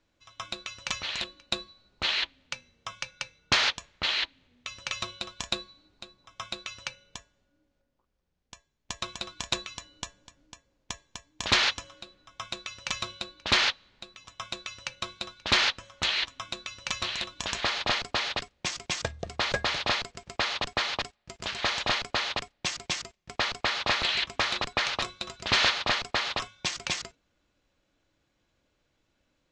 BZH Trumpet Buildup02
Break pattern created from sampled and processed extended trumpet techniques. Blowing, valve noise, tapping etc. Was cut up and edited using Max/MSP and Reaktor. Materials from a larger work called "Break Zero Hue"